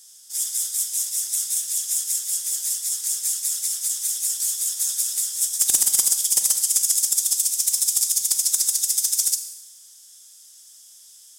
A large bamboo maraca